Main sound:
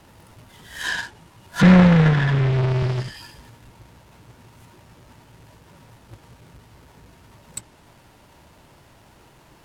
sigh